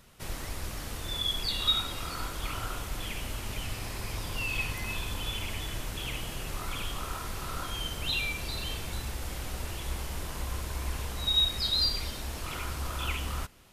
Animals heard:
Common Raven, Hermit Thrush, Western Tanager